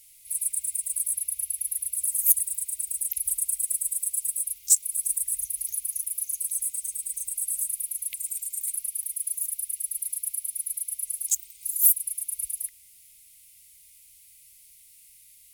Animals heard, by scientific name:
Eupholidoptera schmidti